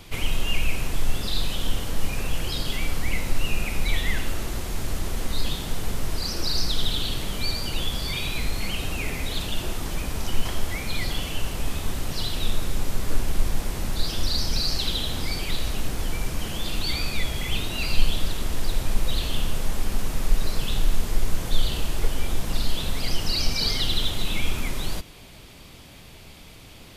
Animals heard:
Eastern Wood pewee, Mourning Warbler, Ovenbird, Red-eyed Vireo, Rose-breasted Grosbeak